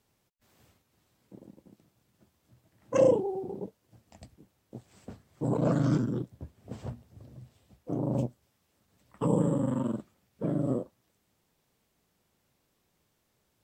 my friend's pupper making noises. Can probably be edited to make a monster growl or something.
small, growl, dog, puppy, creature, canine, dogs, barking, playful, cute, animal, monster, bark, growling, pet